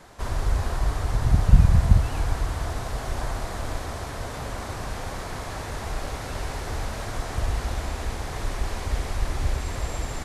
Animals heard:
Cedar Waxwing